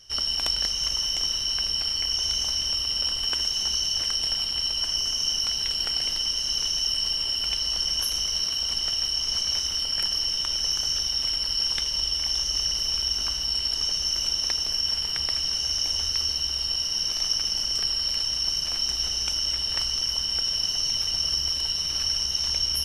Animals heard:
White-eared Ground-Sparrow